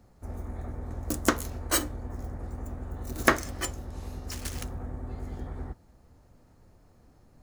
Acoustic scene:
kitchen